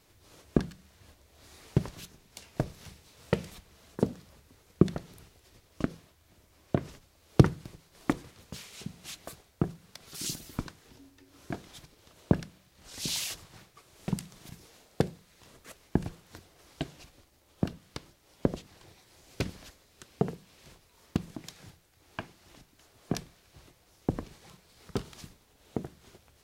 Footsteps Cowboy Boots Hardwood Floor
Cowboy boots walking on hardwood floor.
foley, footsteps, fx, sfx, sound, soundeffects, soundfx, studio